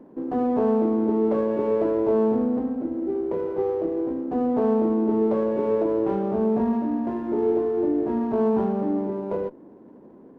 Piano loops 052 octave down short loop 120 bpm
120bpm, reverb, music, samples, loop, simplesamples, free, Piano, 120, simple, bpm